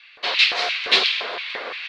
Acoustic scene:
elevator